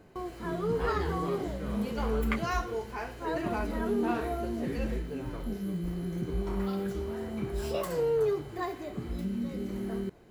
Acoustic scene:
restaurant